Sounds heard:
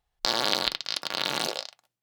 fart